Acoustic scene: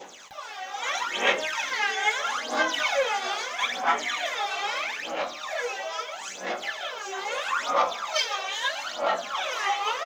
restaurant